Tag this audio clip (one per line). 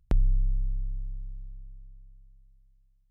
mam
adx-1
analog
singleshot
drumbrain